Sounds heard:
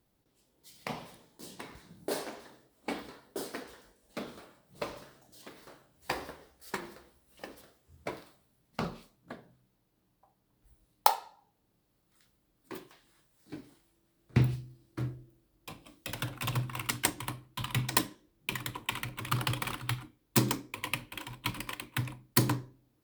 footsteps, keyboard typing, light switch